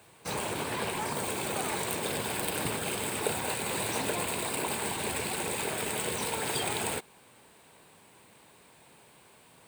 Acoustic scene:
park